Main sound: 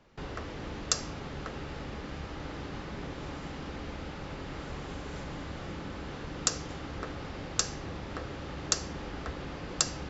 valve